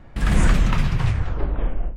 Slowdown sound effect originally created by Benboncan shortened. This is the slow down version.